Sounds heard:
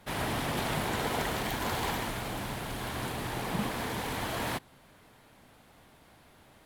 waves and surf, ocean, water